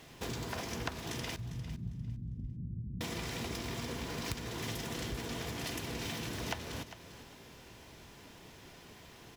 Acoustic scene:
kitchen